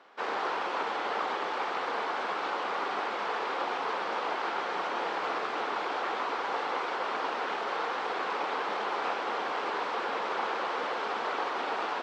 Waterfall Kauai
A small waterfall Poipu south island Kauai Hawaii